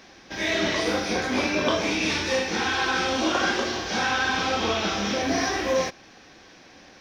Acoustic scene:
restaurant